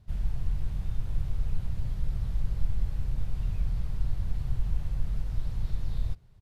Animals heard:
Chestnut-sided Warbler, Ovenbird